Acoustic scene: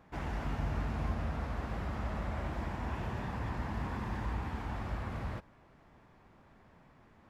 street